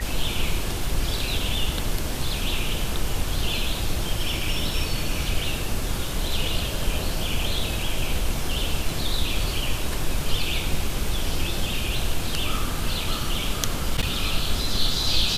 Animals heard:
American Crow, Black-throated Green Warbler, Ovenbird, Red-eyed Vireo